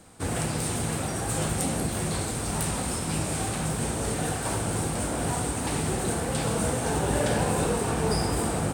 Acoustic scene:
subway station